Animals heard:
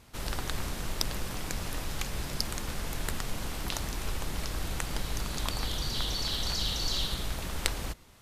Ovenbird